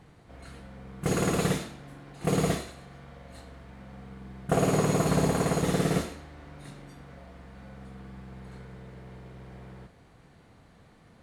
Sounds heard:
tools